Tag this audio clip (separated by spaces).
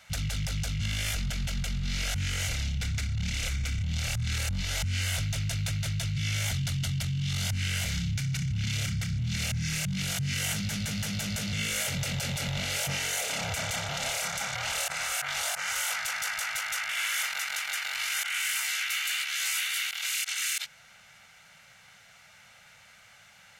Dream Vocals Melodic Fast Heavy Lead Pad Drums 179BPM Drum Rythem Loop Bass DnB DrumNBass DrumAndBass dvizion Synth Beat Vocal